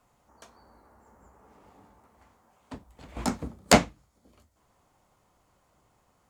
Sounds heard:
window open close